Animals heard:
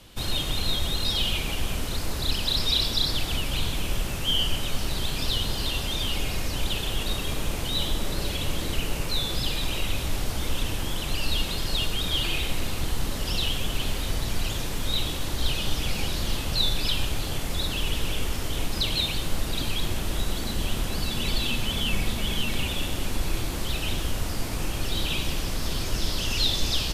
Blue-headed Vireo, Chestnut-sided Warbler, Mourning Warbler, Ovenbird, Red-eyed Vireo, Veery